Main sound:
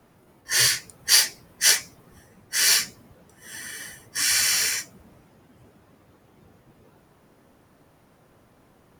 sniff